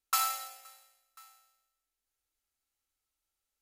Delayed melodic mallet highpassed 115 bpm E5
This sample is part of the "K5005 multisample 03 Delayed melodic mallet highpassed 115 bpm"
sample pack. It is a multisample to import into your favorite sampler.
It is a short electronic sound with some delay on it at 115 bpm.
The sound is a little overdriven and consists mainly of higher
frequencies. In the sample pack there are 16 samples evenly spread
across 5 octaves (C1 till C6). The note in the sample name (C, E or G#)
does indicate the pitch of the sound. The sound was created with the
K5005 ensemble from the user library of Reaktor. After that normalizing and fades were applied within Cubase SX.
reaktor, multisample, mallet, electronic, delayed